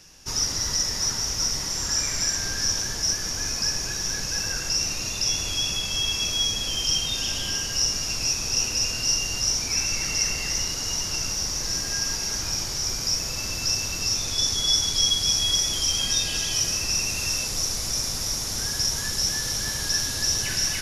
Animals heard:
Amazonian Grosbeak, Buff-throated Woodcreeper, Plain-winged Antshrike, Solitary Black Cacique, Thrush-like Wren